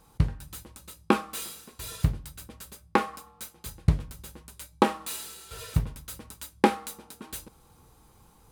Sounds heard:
drum kit, percussion, musical instrument, music